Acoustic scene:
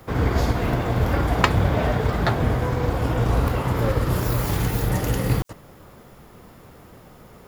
residential area